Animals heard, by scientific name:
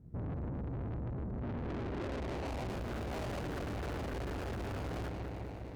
Magicicada septendecula